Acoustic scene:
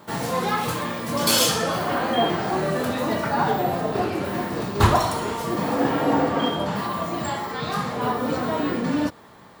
crowded indoor